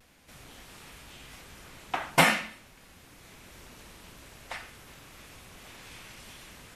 22.08.2010: about 20.30. the sound from the toilet in my flat. tenement on Gorna Wilda street in Poznan.
domestic-sound, field-recording, flat, pee, peeing, piss, poland, poznan, swoosh, tenement, water